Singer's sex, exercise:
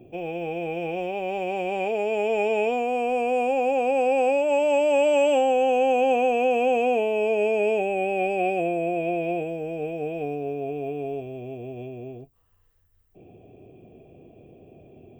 male, scales